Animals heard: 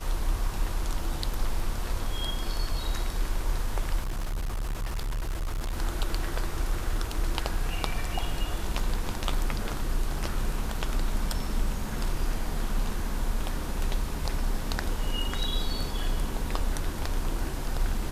Hermit Thrush